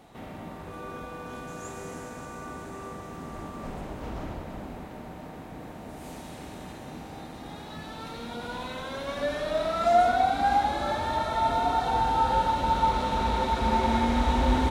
S-Bahn Berlin - Train arrives at station, waits, departs, perspective from the street below
S-Bahn train arrives at station (built on an elevated train track), waits and departs prespective from the street below.
announcement, arrival, arrive, arriving, Berlin, depart, departing, departure, platform, rail, railway, railway-station, S-Bahn, train, trains, train-station